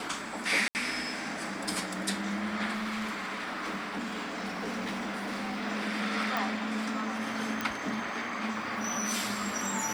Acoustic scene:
bus